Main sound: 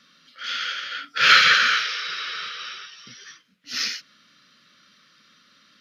sigh